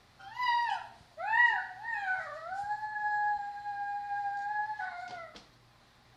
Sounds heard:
dog, domestic animals and pets, animal